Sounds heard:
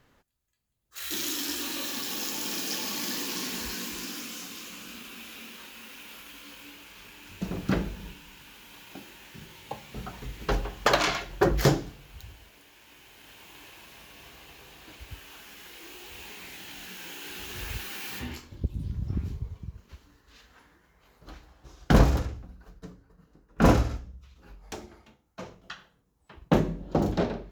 running water, window open close